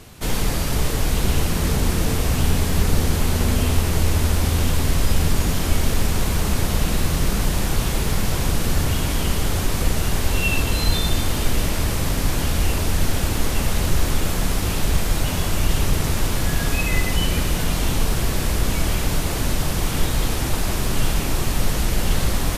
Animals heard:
Hermit Thrush